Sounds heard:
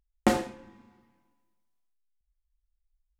snare drum, drum, percussion, musical instrument, music